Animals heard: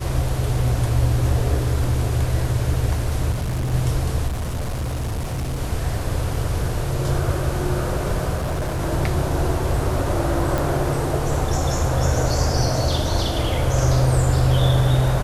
Ovenbird